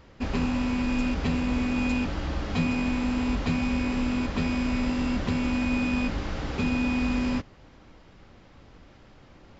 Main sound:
slide rail